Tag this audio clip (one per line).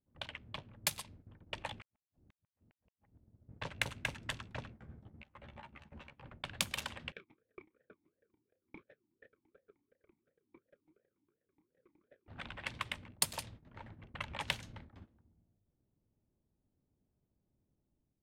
typing
mouse
campus-upf
computer-room
UPF-CS14
working
office
keyboard